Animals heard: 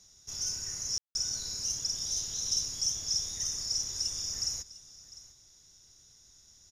Dusky-capped Greenlet, Fasciated Antshrike, Piratic Flycatcher